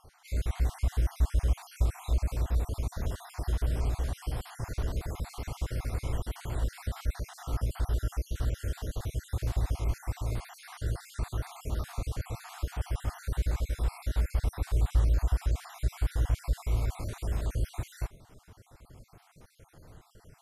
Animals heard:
American Crow